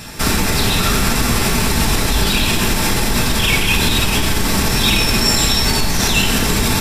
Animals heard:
American Crow, Black-throated Green Warbler, Brown Creeper, Red-eyed Vireo